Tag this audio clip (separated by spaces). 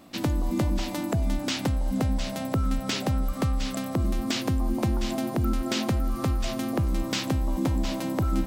loop electro bass ableton music electronic drum live rhythmic pop beat harmonix synth dance